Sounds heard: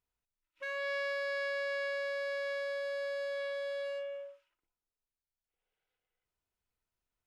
wind instrument and woodwind instrument, musical instrument, music